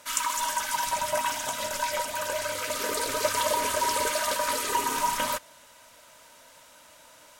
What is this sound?
20190102 Spraying Water into Toilet 3
bathroom, spray, toilet, water